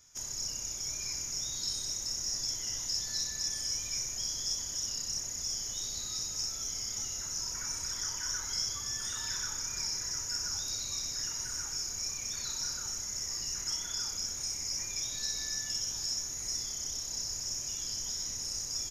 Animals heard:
Little Tinamou, Long-winged Antwren, Piratic Flycatcher, Spot-winged Antshrike, Thrush-like Wren, Undulated Tinamou